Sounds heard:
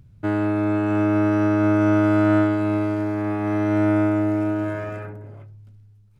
bowed string instrument, musical instrument, music